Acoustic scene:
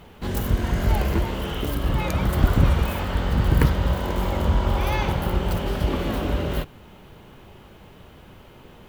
residential area